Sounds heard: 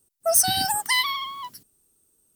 female singing, human voice, singing